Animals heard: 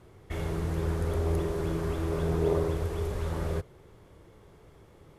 Gray Catbird, Northern Cardinal